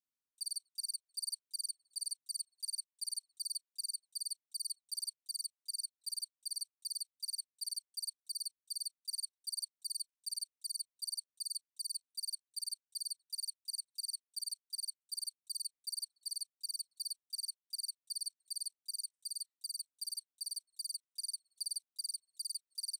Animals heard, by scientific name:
Gryllus bimaculatus